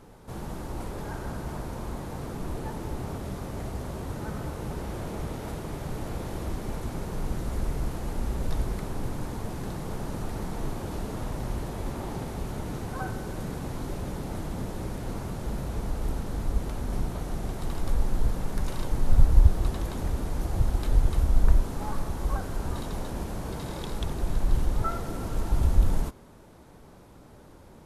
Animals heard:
Canada Goose